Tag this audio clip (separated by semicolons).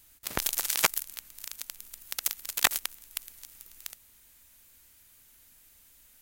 vintage; vinyl; noise; surface-noise; lofi; LP; crackle; turntable